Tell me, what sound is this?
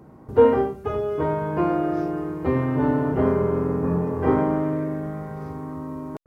Piano Passage 2
Some snippets played while ago on old grand piano